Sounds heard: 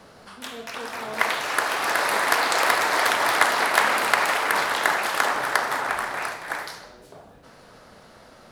applause, human group actions